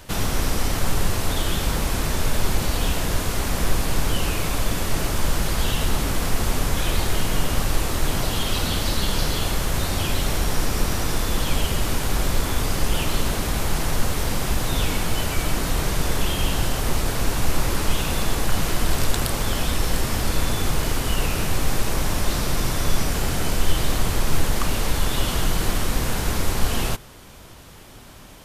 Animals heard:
Black-capped Chickadee, Black-throated Green Warbler, Ovenbird, Red-eyed Vireo